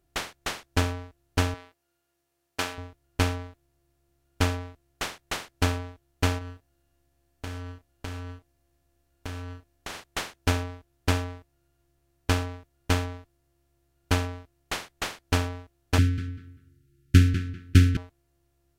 This came from the cheapest looking keyboard I've ever seen, yet it had really good features for sampling, plus a mike in that makes for some really, really, really cool distortion.
90, 90bpm, beat, cheap, drums, electronic, keyboard, loop, machine, slow, tango, toy